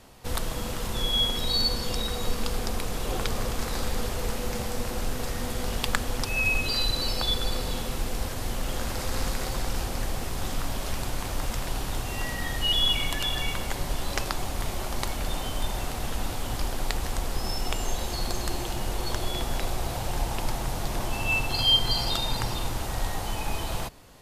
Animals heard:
Hermit Thrush